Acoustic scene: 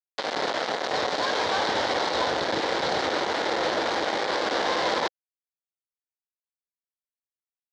park